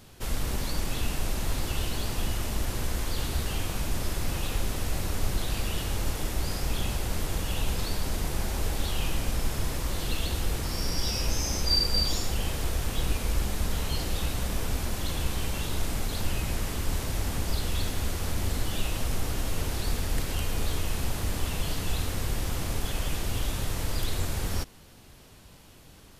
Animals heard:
Black-throated Green Warbler, Red-eyed Vireo